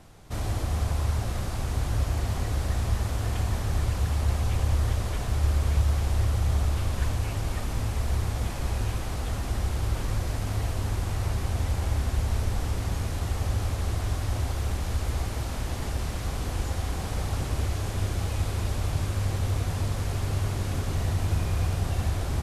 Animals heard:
Common Grackle